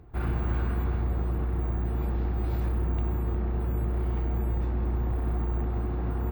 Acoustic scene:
bus